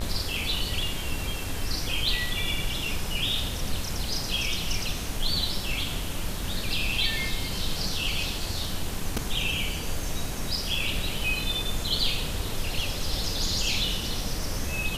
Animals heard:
Black-throated Blue Warbler, Chestnut-sided Warbler, Hermit Thrush, Ovenbird, Red-eyed Vireo, Wood Thrush